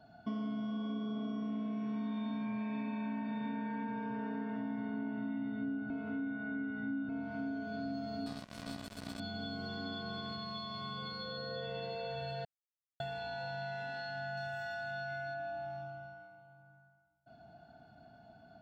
cymbal resonance 7
cymbal processed samples remix
cymbal, percussion, transformation